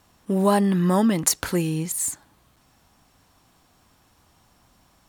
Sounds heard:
female speech and woman speaking, speech, human voice